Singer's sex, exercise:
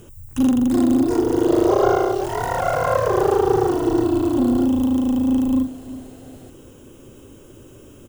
female, arpeggios